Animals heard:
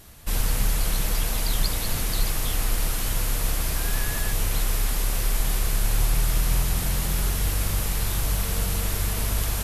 Eurasian Skylark, Hawaii Amakihi